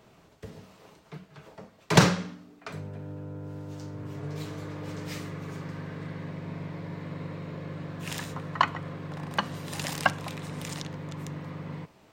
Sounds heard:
microwave